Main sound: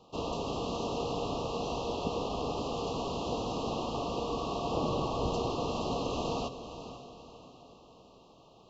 fan